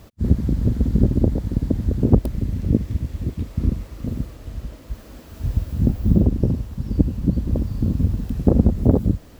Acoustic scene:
park